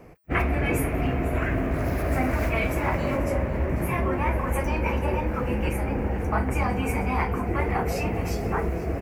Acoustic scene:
subway